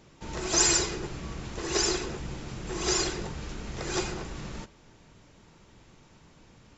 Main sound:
slide rail